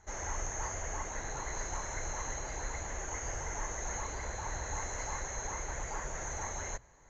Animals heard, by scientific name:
Leptodactylus notoaktites